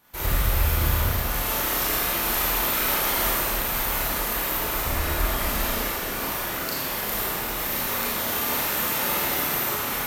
Windy lake, small waves crashing on shore
lake, summer-night-lake, summer, water, windy-lake, Waves